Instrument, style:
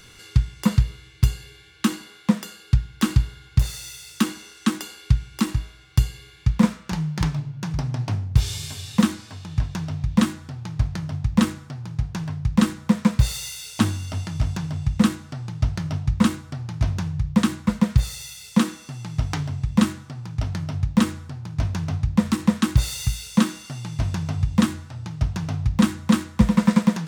drum kit, rock